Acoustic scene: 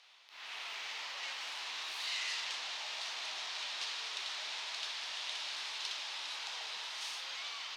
residential area